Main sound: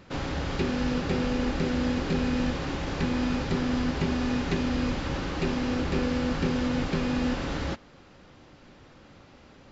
slide rail